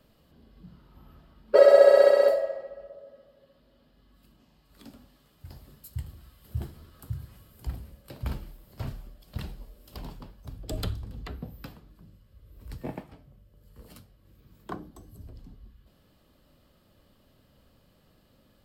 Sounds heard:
bell ringing, door open close, footsteps